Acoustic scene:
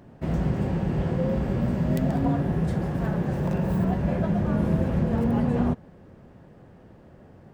subway